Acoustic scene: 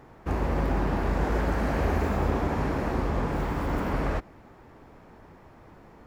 street